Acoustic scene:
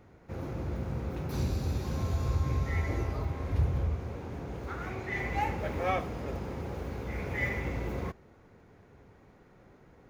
subway